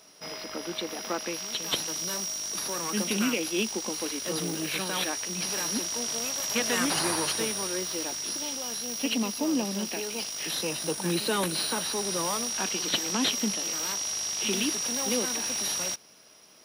Random dial sweep in the shortwave.
electronic, shortwave, static, noise, radio